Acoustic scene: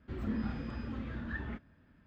crowded indoor